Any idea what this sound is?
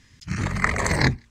An ogre like voice
horror, scary, creature, processed, beast, monster, growl, noises